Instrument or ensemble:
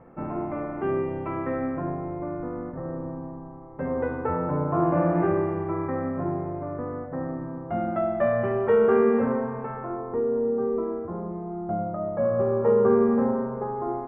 solo piano